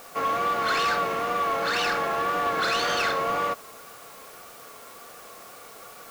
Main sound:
slide rail